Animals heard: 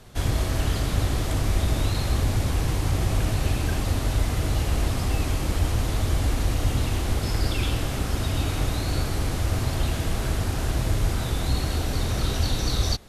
Eastern Wood-Pewee, Ovenbird, Red-eyed Vireo